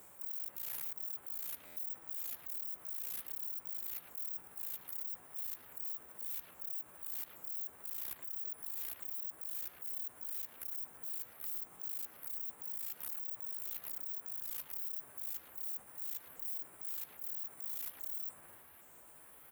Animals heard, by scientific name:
Platycleis sabulosa